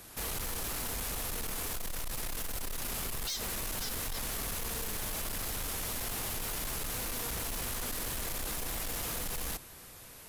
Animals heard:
Hawaii Amakihi